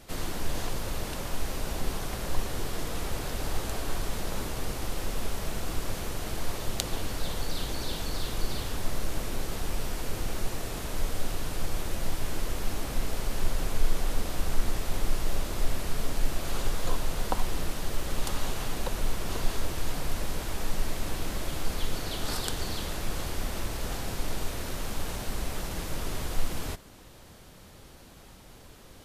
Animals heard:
Ovenbird